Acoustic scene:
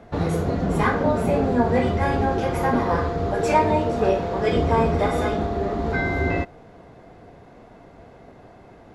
subway